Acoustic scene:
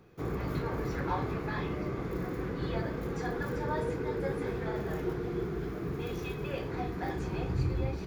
subway